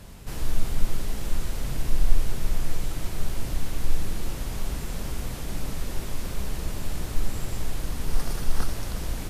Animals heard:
Brown Creeper